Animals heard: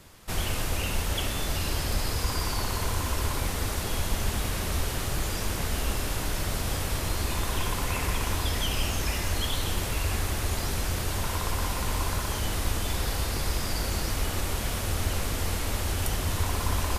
Black-headed Grosbeak, Hermit Warbler, Orange-crowned Warbler